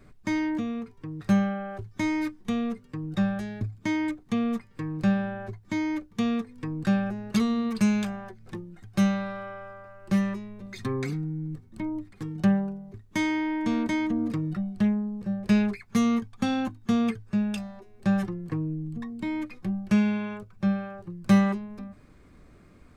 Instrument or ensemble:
acoustic guitar